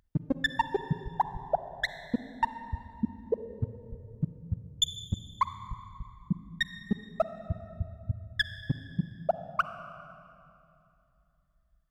this is an artificial lifeform. the sound of a worm striving to be free in a hostile ambient.
Done for video game sound design , Sine tones pitched up and down randomically , then ran through a max granular patch.